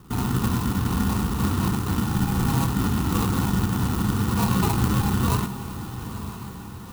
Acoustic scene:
crowded indoor